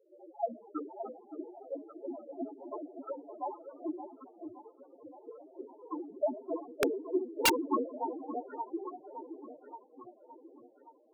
Steps stone 2(running)
Running on a stone surface.